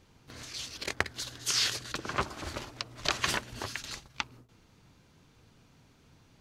page peel 01
changing sheets
zmiana arkuszy
przekładanie kartek